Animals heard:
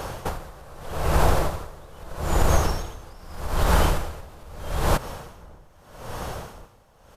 Brown Creeper, Red-eyed Vireo